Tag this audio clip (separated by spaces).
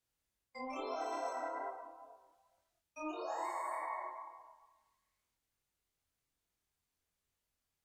fairies fantasy fairy talk play playing talking